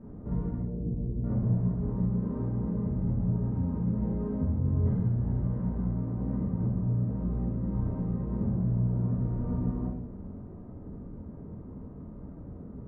A jingle that could be used to indicate the start of a news program in any decent tv channel.